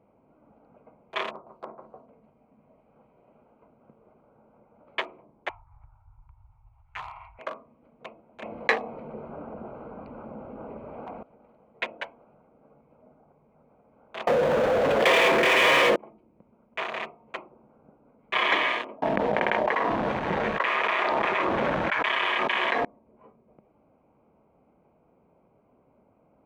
Sail boat Boom squeaking (contact mic)
Boom of a sail boat squeaking during navigation, recorded with a contact microphone.
Mono, contact mic (JrF)
boat, boom, contact-mic, field-recording, navigation, sail-boat, sailing, sea, squeaking